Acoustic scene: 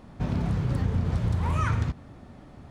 residential area